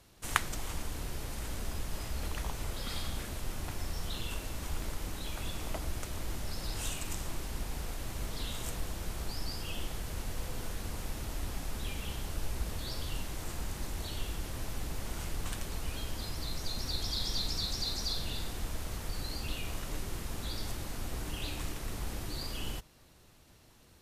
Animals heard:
Black-throated Green Warbler, Ovenbird, Red-eyed Vireo